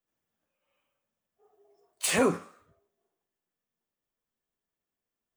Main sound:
sneeze